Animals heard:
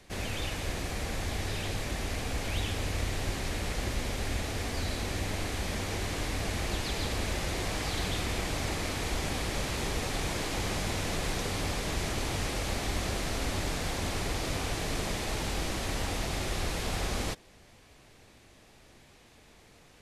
Red-eyed Vireo